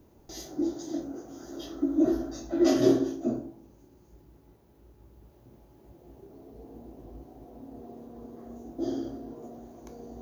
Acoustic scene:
elevator